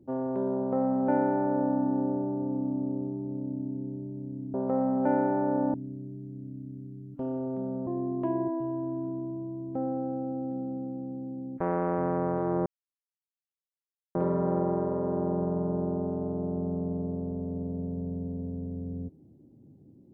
Song2 RHODES Do 4:4 80bpms
HearHear, loop, blues, rythm, beat, Chord, Do, Rhodes, bpm, 80